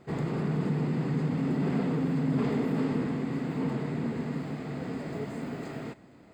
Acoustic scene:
subway